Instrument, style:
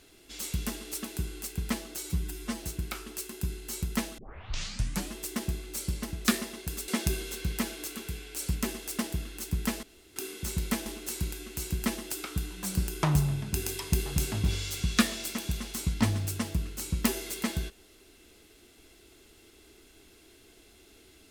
drum kit, jazz